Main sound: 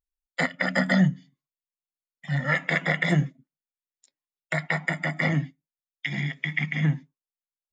throat clearing